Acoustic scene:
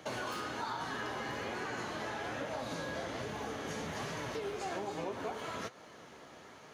crowded indoor